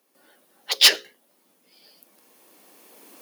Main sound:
sneeze